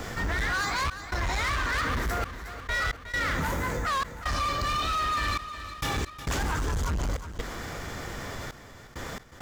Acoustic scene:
park